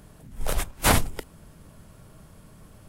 Jump, landing in snow01
Landing in the snow after a jump.